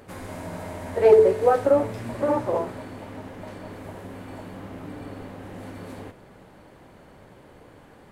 Sounds of a roulette and typical sounds of bets. Gameroom